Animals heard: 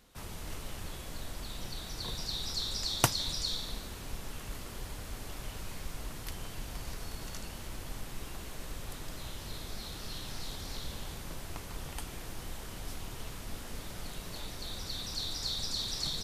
Black-throated Green Warbler, Ovenbird